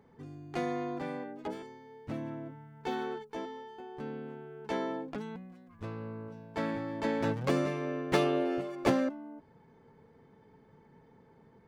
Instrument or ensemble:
acoustic guitar